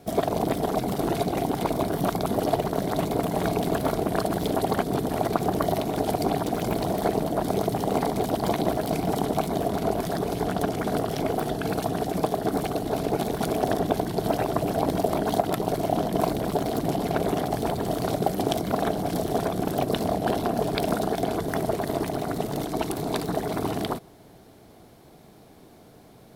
Household - Kitchen - Water Boiling
close up recording of boiling water on an electric hob.
cook, kitchen, water-boiling, water, pot, cooking, stove, kettle, pan, boil, boiling